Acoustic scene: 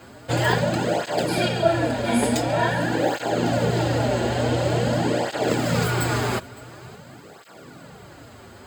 subway